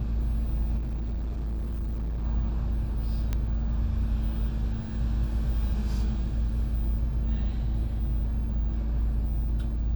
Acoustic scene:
bus